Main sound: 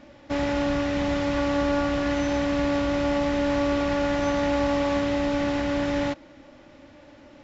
fan